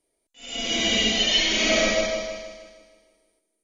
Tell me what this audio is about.
Future Metal Motion
A Sci-Fi sound effect. Perfect for app games and film design.Sony PCM-M10 recorder, Sonar X1 software.
effect, free, future, futuristic, fx, metal, metallic, motion, move, noise, robot, robotic, science-fiction, scifi, sf, sfx, sound, sound-design, sounddesign